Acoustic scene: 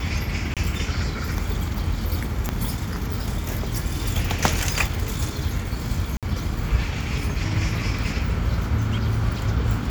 park